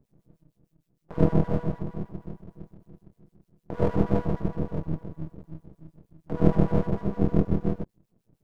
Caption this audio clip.
pad 009 deepspace hammered acoustics
deep pad sounds based on mallet sounds, physical modelling